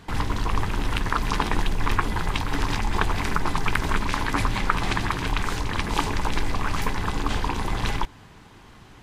boiling.water
a jug with boiling water / un cacharro con agua hirviendo
andalucia, south-spain, field-recording, nature, house